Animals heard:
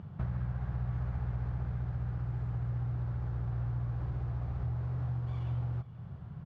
Gray Catbird, Yellow-bellied Sapsucker